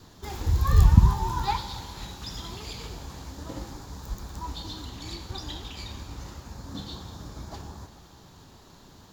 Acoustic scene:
park